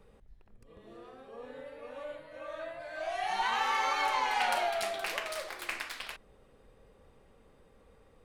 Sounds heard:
applause, cheering, human group actions